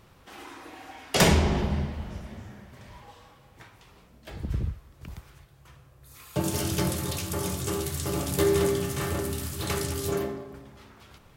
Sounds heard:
door open close, running water, toilet flushing